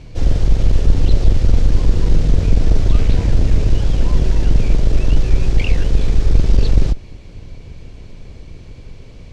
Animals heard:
Eurasian Skylark, House Finch, Red-billed Leiothrix